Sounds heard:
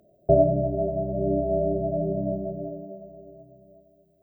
organ, keyboard (musical), musical instrument, music